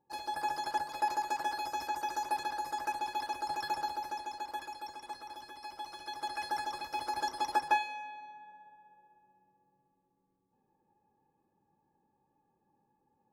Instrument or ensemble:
dan tranh